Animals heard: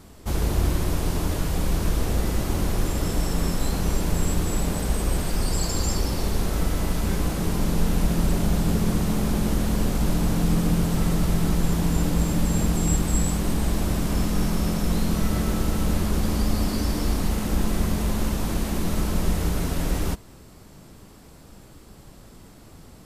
Black-throated Green Warbler, Golden-crowned Kinglet, Yellow-rumped Warbler